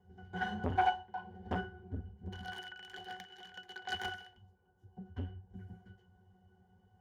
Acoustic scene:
kitchen